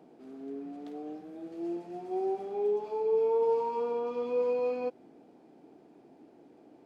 Tokyo - Singing Priest
A chanting/singing priest recorded in Ueno Park, Tokyo on a Zoom H4 recorder, in June 2008. Unprocessed apart from a HPF and basic volume ride at the end.
chant, field-recording, h4, japan, park, priest, sing, tokyo, ueno, zoom